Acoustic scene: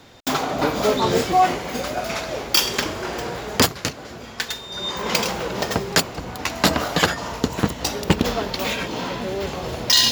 restaurant